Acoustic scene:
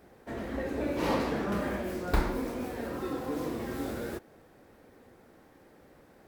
crowded indoor